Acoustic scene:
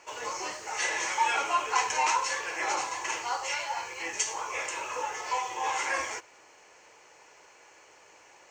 crowded indoor